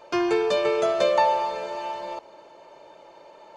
piano riff 01
Recorded in cAVe studio Plzen 2007.
you can support me by sending me some money:
keyboard, smooth, reverb, arpeggio, piano, keys, ambient, chillout, verby, loopable, dream, fantasy, riff